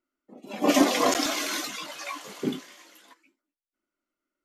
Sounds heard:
toilet flushing